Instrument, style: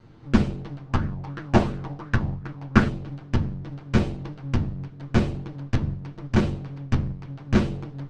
drum kit, rock